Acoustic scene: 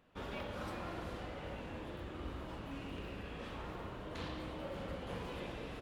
crowded indoor